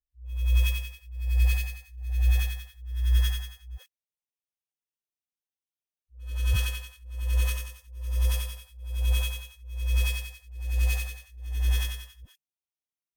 Levitating FX
Made on FM8 with some volume envelopes!! Directly synthesized, not layered.
FX, Imaging, Machine, Sci-Fi